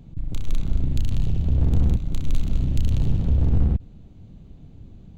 sound-design created from processing detritus so that it sounds like a sustained rhythmic pad; made with Adobe Audition
electronic, sound-design, rhythmic, dark, loop, ambient, industrial, pad